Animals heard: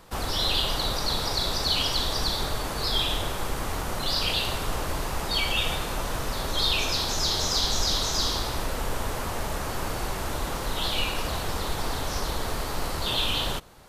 Ovenbird, Red-eyed Vireo